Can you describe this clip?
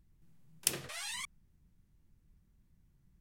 creaking-door-open01
A creaky door quickly being opened.
creaking, open, creaky, fast